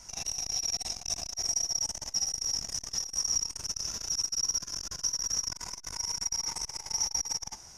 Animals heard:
Black-faced Antthrush, Cobalt-winged Parakeet, Green Ibis